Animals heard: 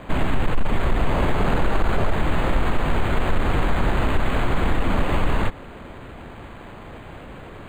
Northern Parula